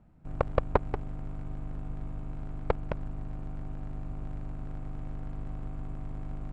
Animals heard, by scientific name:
Barbitistes serricauda